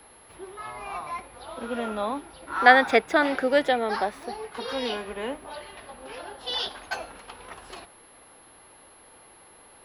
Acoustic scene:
park